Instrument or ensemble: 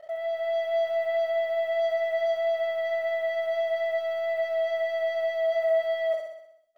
ocarina